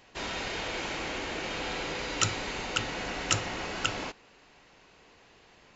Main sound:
valve